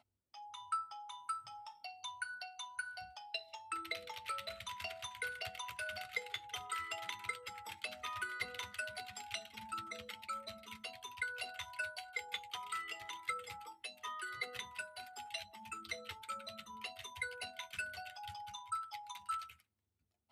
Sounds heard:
keyboard typing, phone ringing